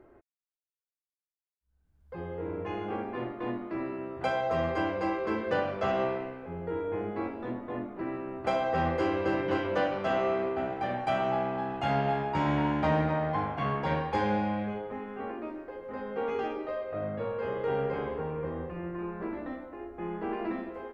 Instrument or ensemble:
solo piano